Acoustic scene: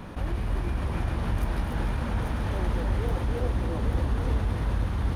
street